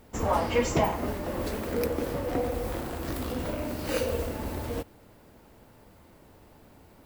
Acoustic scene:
subway station